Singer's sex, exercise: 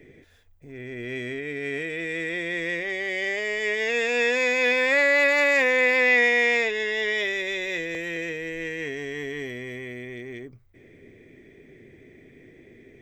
male, scales